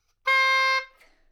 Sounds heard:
wind instrument and woodwind instrument, musical instrument, music